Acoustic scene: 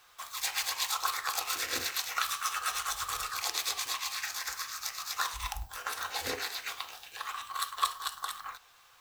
restroom